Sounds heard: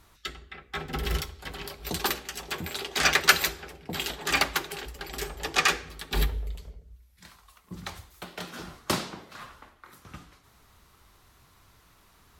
door open close, footsteps, keychain